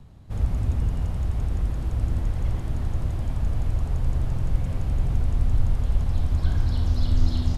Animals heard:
Ovenbird, Red-bellied Woodpecker